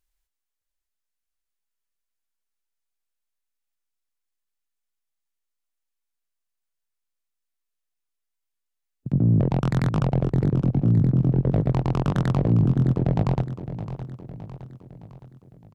Acid sound for sampling, recorded with Roland TB-03
Acid, Psychedelic, Experimental, Mental, TB-03